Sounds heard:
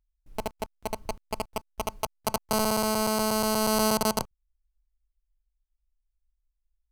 telephone, alarm